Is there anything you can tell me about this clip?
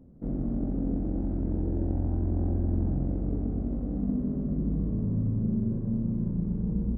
Fall-And-Sweep
A falling energy synth tone with a little slow sweep in the tail
drone, sound-effect, sweep